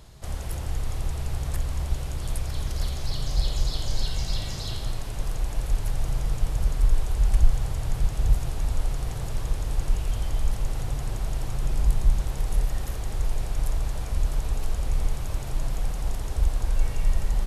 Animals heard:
Ovenbird, Wood Thrush